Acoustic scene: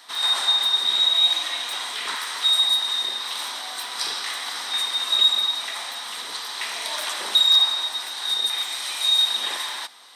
subway station